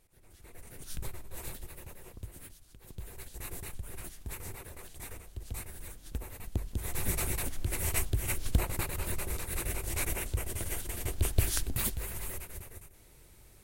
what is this
PENCIL ON PAPER - 1
Sound of pencil on paper. Sound recorded with a ZOOM H4N Pro.
Son d’un crayon de papier sur du papier. Son enregistré avec un ZOOM H4N Pro.
desk, draw, drawing, marker, office, paper, pen, pencil, pencil-on-paper, write, writing